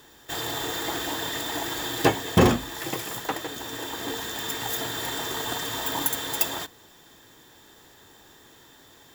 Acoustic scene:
kitchen